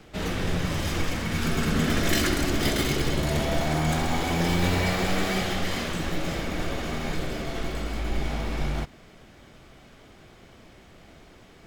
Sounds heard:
engine, vehicle